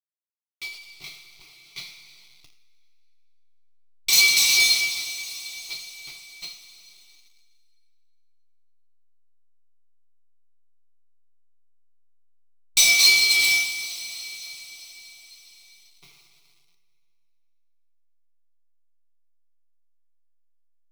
Steel, hollow pipe on concrete, Indoor, 8 impacts
Dropping a hollow steel pipe on a concrete floor.
RAW recording
Recorder: Zoom H6 with XY capsuel
ting, hit, blacksmith, clang, pipe, metallic, rod, impact, metal, foley, strike